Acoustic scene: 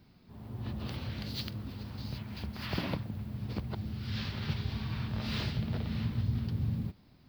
car